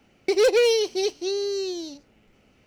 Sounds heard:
laughter, human voice